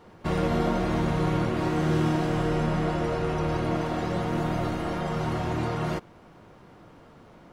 Celestial temple
This set of chords is allmost too good to be true. Are you ready to be blown away? Rendered in FL Studio 8 Producer edition with several instances of Korg Wavestation, Korg M1, reFX Nexus and WusikStation accompanied with a few instances of Synplant bleeps. Took me about 6 hours to compose with all adjustments needed.
angels, bright, close, distant, evolving, godlike, heavenly, overwhelming, pad, smooth, soft